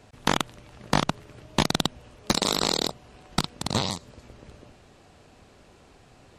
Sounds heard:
fart